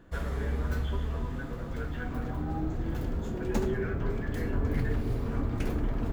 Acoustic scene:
bus